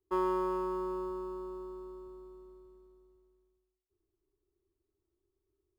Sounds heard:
acoustic guitar, guitar, plucked string instrument, musical instrument, music